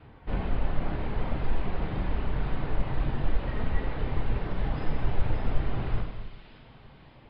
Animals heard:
Black-throated Green Warbler, Blue Jay